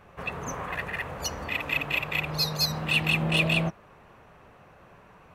Omsk Victory park 10 1
Athmosphere in the Victory park, Russia, Omsk. Slightly into the interior of the park, lake wetland. Loud sound of bird. Hear noise of cars from nearby highway.
XY-stereo.
Russia, noise, athmosphere, lake-wetland, Omsk, victory-park, bird, park